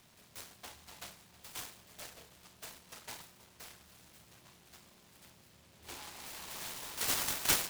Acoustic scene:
restroom